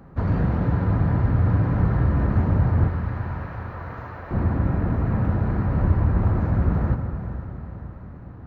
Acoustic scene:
car